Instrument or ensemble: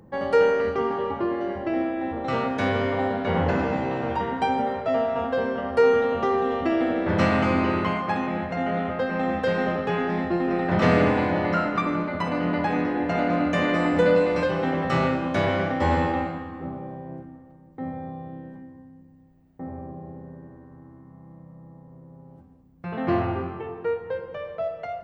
solo piano